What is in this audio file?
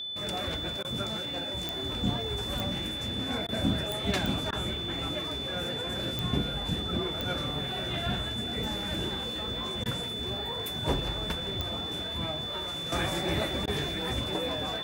Orchestra Pit Perspective End Applause
These are a collection of sounds I took from a recent opera recording. For obvious reasons I could not upload any of the actual performance but I have here some recordings of tuning and audience from the microphone placed in the pit.
With placements limited and under instruction not to have any visible, I had to place these fairly discreetly without suspending the mic's. I used two omni DPA 4090 as a spaced pair around 3 foot above the conductor, and an AKG 414 on a cardioid pickup to the rear.
applause, audience, locationsound, orchestra, theatre